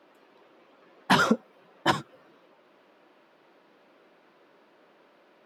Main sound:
throat clearing